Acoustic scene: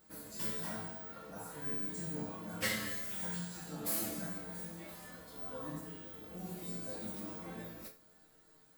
cafe